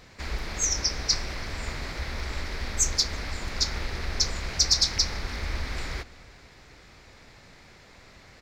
In our garden, this time for the first time, some Spotted Flycatchers
had their nest, using a swallows nest from last year(which made them
build a new one).
The "parents" were feeding two chicks and this recording is pretty much their birdsong.
The recording was done with my Sony HiMD MiniDisc Recorder MZ-NH 1 in the PCM mode and the AEVOX IE-M stereo microphone.
binaural, bird, birdsong, field-recording, flycatcher, nature, spotted